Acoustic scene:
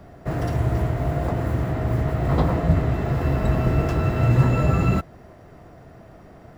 subway